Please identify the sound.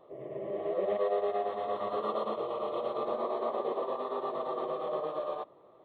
terrifying palpitations of an ongoing organic reconfiguration of hell